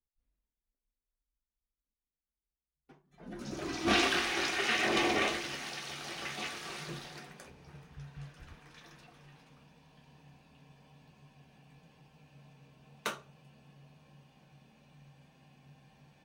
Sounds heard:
light switch, toilet flushing